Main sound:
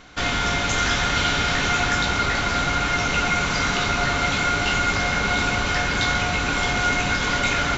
pump